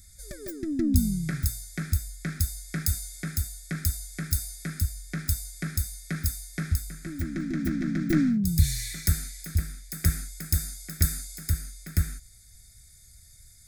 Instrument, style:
drum kit, rock